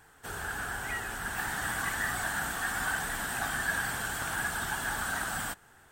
Berkshire Mt Frogs 01
A simple field recording of mating frogs in the wetlands of western Massachusetts in the Berkshire Mountains, USA. Early spring frogs mating activity. A simple recording using an iPhone on a wetland hike. I cleaned the recording up a bit using Audacity. Minor tweaks, Light EQ and Normalizing.
Mating-Frogs, Berkshires, Sheffield, Mating, Twilight, Nature, Wetland-Conservation, Frogs, 01257, Reproduction, New-England, Wetlands, Field-Recording, Outdoors, Massachusetts, Swamp, Berkshire-Mountains, Spring